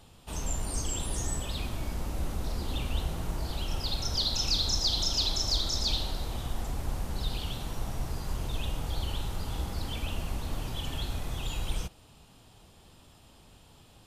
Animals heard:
Black-throated Green Warbler, Blackburnian Warbler, Ovenbird, Red-eyed Vireo, Wood Thrush